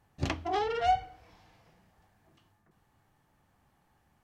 Opening a squeaking door to a room. (Recorder: Zoom H2.)
unprocessed, recording, door